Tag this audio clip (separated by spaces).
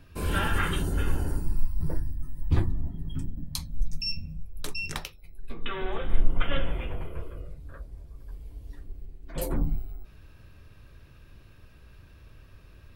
sounds indoor handhold life equipment